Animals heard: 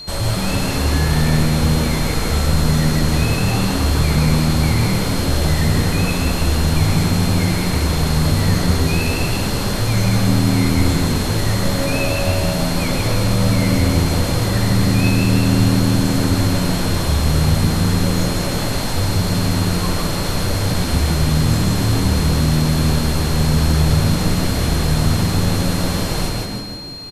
Yellow-backed Oriole